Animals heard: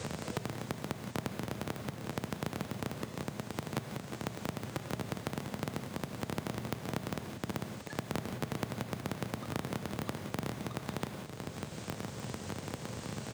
Hawaiian Petrel